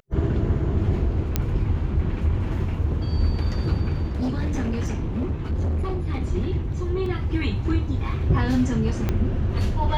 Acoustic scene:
bus